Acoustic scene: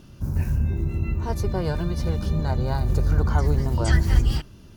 car